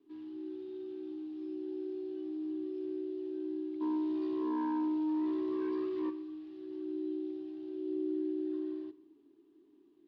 Serene Crystal Singing Bowls
Stereo recording of a crystal bowl session I had given in a park with a few birds chiming in here and there.